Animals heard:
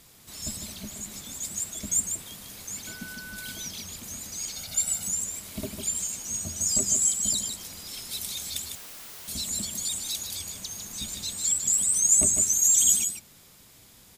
Red-cheeked Cordonbleu, Scarlet-chested Sunbird